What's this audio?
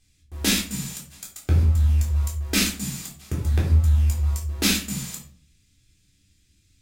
TR-606 (Modified) - Series 2 - Beat 05
Beats recorded from my modified Roland TR-606 analog drummachine
Analog, Beats, Circuit-Bend, Drum, Electronic, TR-606